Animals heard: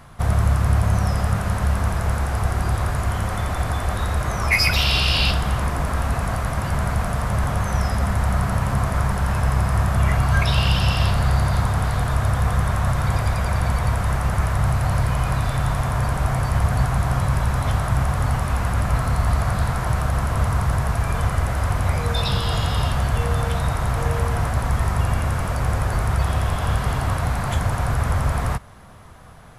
Red-winged Blackbird